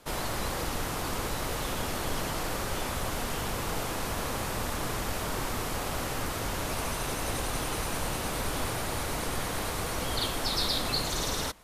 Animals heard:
Fox Sparrow